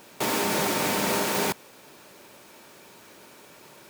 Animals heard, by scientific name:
Poecilimon thoracicus